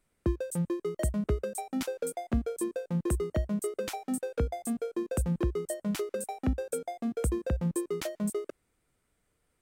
Electro-loop-102-bpm
ambient, electro, loop